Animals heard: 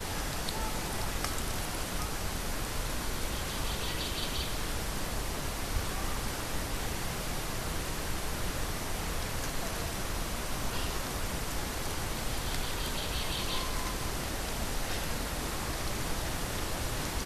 Cinnamon Bracken-Warbler